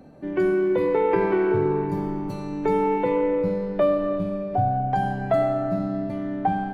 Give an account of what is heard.
Sad Guitar Piano Music
Title: Maybe Tomorrow is Different
Genre: Emotional
I was making theme music of the game and it got rejected lol.
Anime, Drama, Emotional, Guitar, Mood, Music, Piano, Relax, Sad